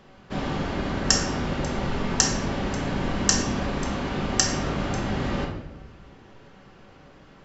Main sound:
valve